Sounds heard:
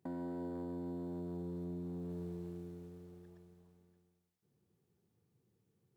acoustic guitar, guitar, plucked string instrument, musical instrument, music